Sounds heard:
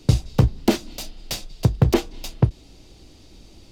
drum kit, percussion, musical instrument, music